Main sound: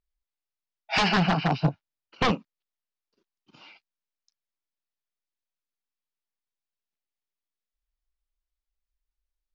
laughter